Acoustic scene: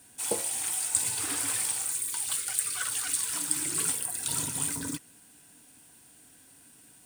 kitchen